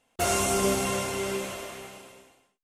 Magical Hit
Intense sudden light, its has positive magic vibes ...is the sound you would put when u get a correct answer in a contest or something like that...it also feel like when u get an idea. its base are metalic and glass-breaking sound effects, put them in Reaper and playin with a lot of mEQ's and synth filters
correct, energy, light, magic, magical, positive, powerful, spell